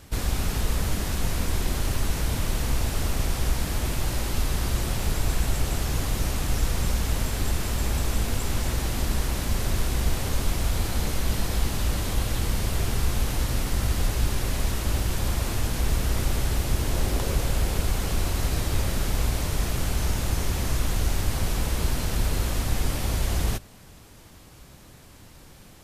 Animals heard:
Dark-eyed Junco